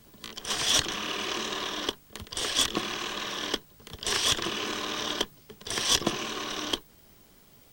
telephone 70s circle dial dialing recorded using a Sennheiser wireless dynamic EW135G2 microphone through a Yamaha DM1000 digital console with Cubase software